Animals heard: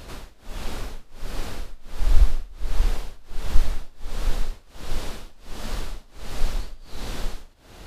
Eastern Wood pewee